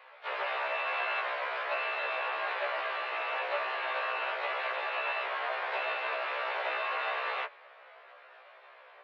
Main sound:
slide rail